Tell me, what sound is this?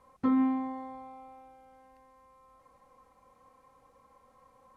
piano note regular C
c, note, piano, regular